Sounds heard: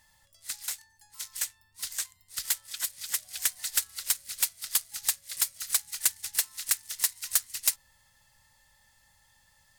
rattle (instrument), percussion, musical instrument, music